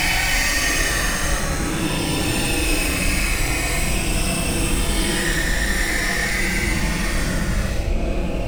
waroftheWorlds2anthem
War of the Worlds ( my version) aliens attacking America it sounds like America loses. features sounds by:
aliens, anthem, bombs, natl, sounds, space, war